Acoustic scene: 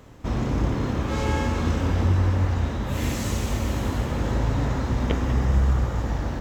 street